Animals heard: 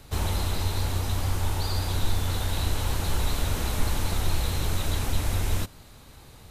Eastern Wood pewee, Unknown Mammal